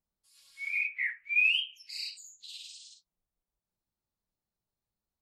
Common Blackbird 13 seq
Blackbird spring song, H4 recording, denoising with audacity.
nature, birdsong, H4, blackbird